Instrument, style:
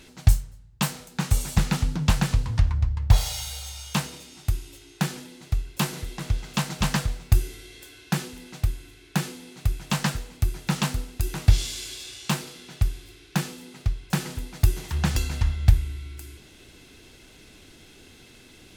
drum kit, funk